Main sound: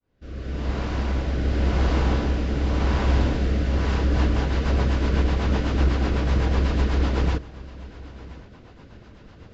fan